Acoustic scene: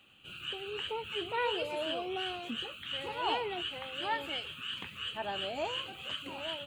park